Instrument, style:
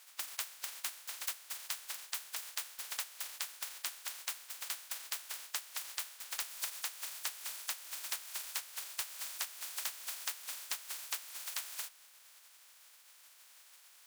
drum kit, punk